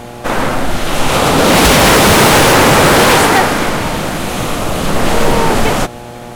Recorded at a beach in Santa Marta, Colombia